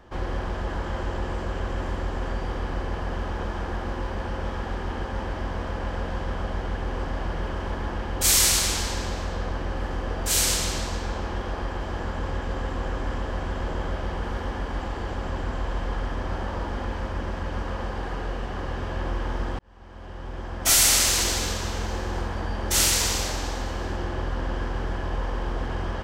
Train Engine Starts
A train starting it's engine at Scarborough station. I didn't see the point in including the middle bit, as it sat there for about ten minutes making the same sound.- Recorded with my Zoom H2 -
train, motor